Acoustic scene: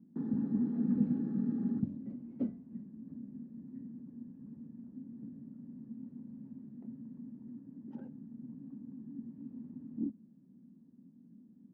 kitchen